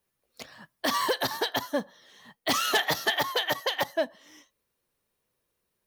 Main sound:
cough